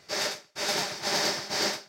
Perc Loop 1
Looped shots, rhythmic sounds for electronic experimental techno and other. Part of the Techno experimental Soundpack
abstract, groovy, loop, perc, percussion-loop, quantized, rhythmic